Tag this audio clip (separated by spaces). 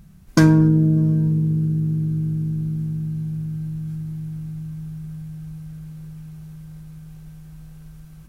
Scary Sreamer